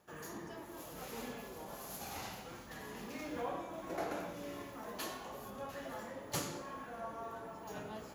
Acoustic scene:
cafe